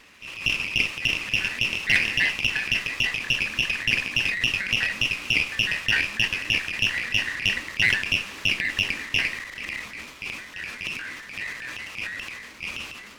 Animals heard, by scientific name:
Boana bischoffi, Leptodactylus latrans, Sphaenorhynchus surdus